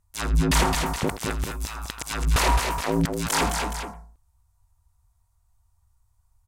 Drumloops with heavy effects on it, somewhat IDMish. 130 BPM, but also sounds good played in other speeds. Slicing in ReCycle or some other slicer can also give interesting results.